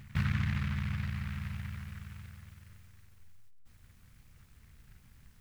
cSonor Kick1 R06
cSonor Kick
Head: 1
Mic: R
Pressure: 6 of 6
The Sonor Kick Set includes many acoustic field recording samples of a Sonor Kick drum. The recordings are separated by categories denoted by a number and letter according to drum head & microphone position, including different volumes/velocities. Here is a key to help you understand:
cSonor Kick[#] [Pan][Pressure]
[#]: Which drum head used.
[Pan]: Which side the microphone were partial to.
[Pressure]: The velocity/hardness the drum was hit at (ascending in intensity)
By providing the different heads, mic positions, and intensities, the Sonor Kick Set has everything you will ever need to get authentic kick drum samples. Enjoy!
01, 1, acoustic, bass, csonor, different, drum, drums, hardness, hit, kick, pressure, sonor, thud